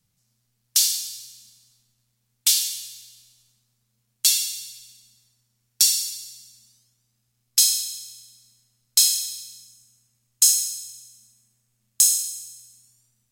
HH Open
1983 Atlantex MPC analog Drum Machine open hi hat sounds
1983, drum, hihat, mpc, open